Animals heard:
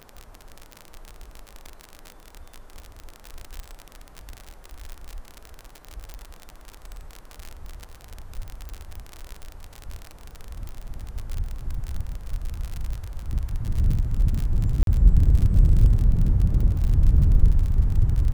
Golden-crowned Kinglet, Mountain Chickadee